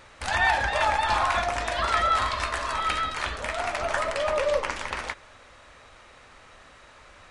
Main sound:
clapping